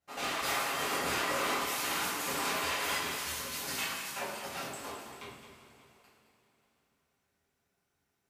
Light Metal Crash
A small crash sound I recorded and mixed in Adobe